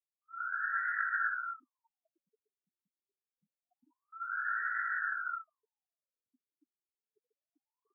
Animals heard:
Dark-eyed Junco, Ovenbird